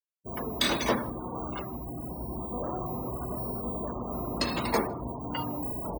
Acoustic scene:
cafe